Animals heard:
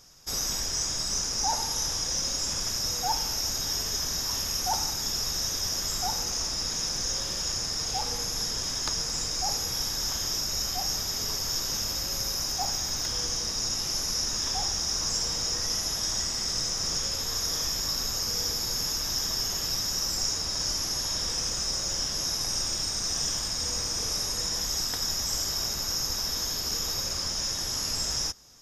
unidentified bird